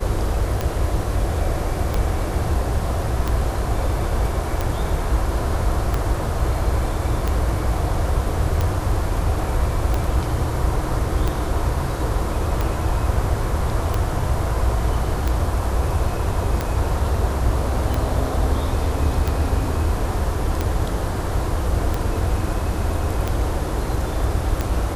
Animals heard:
Tufted Titmouse